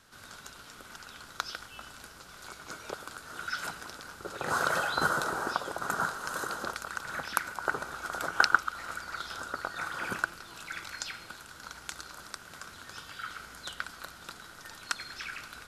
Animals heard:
Apapane, Iiwi, Omao